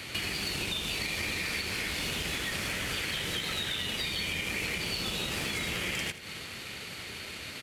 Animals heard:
Apapane, Omao